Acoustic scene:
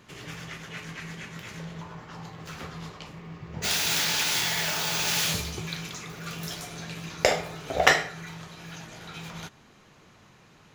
restroom